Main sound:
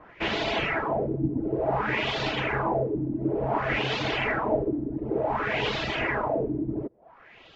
fan